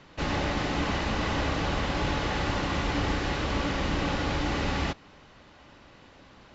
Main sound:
fan